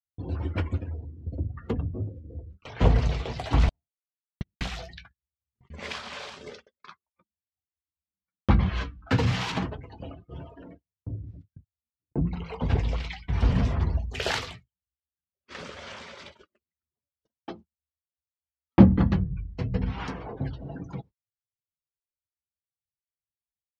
Scooping Water with Plastic Watering Can
Scooping rain water using a plastic watering can from within a water butt.
Recorded with a Zoom H2. Edited with Audacity.
butt, container, liquid, plastic, scoop, scooping, water, water-butt, watering-can